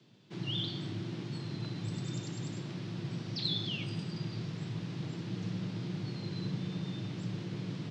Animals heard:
Black-capped Chickadee, Black-throated Green Warbler, Blue-headed Vireo